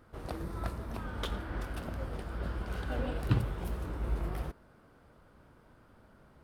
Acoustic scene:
residential area